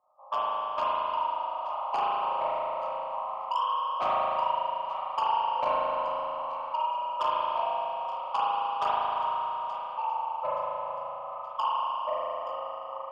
Bhagalpur, silk weaving handlloom
In an Indian textile weaving mill at Bhagalpur, in Bihar state, we hear a handloom working, weaving silk fabric.
clack, clatter, factory, field-recording, hand-craft, industrial, loom, silk, textile, weaver, weaving